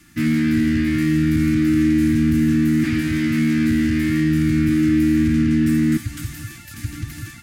Metal Mix
A mix of sounds created by: ax-grinder, deathtomayo, and andreangelo edited by me with Audacity.